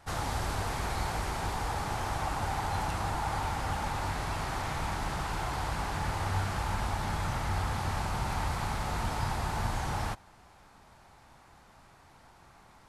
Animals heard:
Gray Catbird